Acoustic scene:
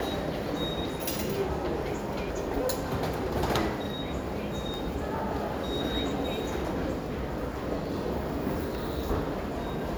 subway station